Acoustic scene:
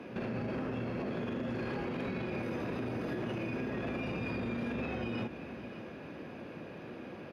subway station